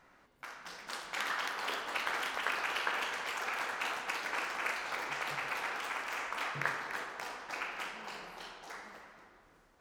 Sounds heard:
applause, human group actions